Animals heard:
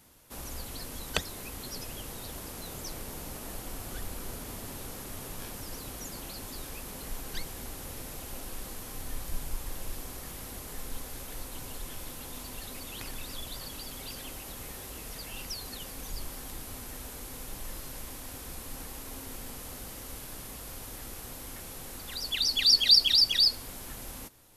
Erckel's Francolin, Hawaii Amakihi, House Finch, Warbling White-eye